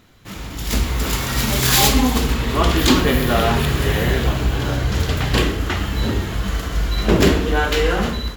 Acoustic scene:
cafe